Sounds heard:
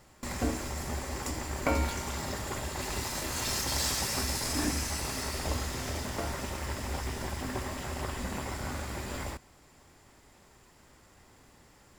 frying (food), dishes and pots and pans, domestic sounds and home sounds